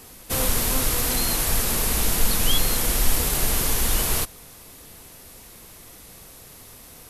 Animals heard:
House Finch, Warbling White-eye